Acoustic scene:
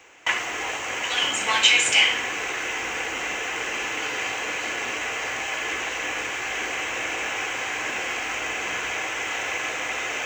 subway